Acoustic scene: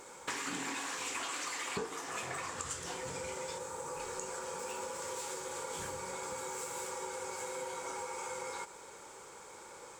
restroom